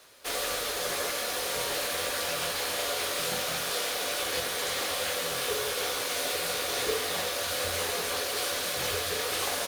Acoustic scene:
restroom